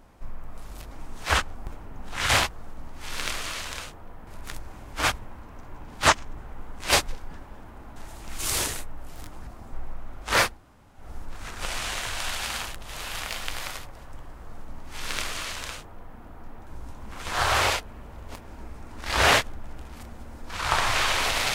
Dragging a pair of mittens against a brick wall. Recorded with a Sennheiser MKH 416.